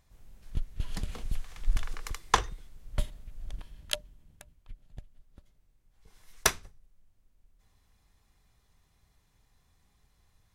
A folding chair being set up and closed. Creaks, clinks, and slams. Recorded on Zoom H1n